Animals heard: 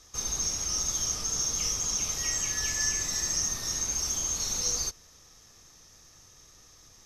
Black-faced Antthrush, Chestnut-winged Foliage-gleaner, Cinereous Tinamou, Gray-fronted Dove, Undulated Tinamou, White-winged Becard, unidentified bird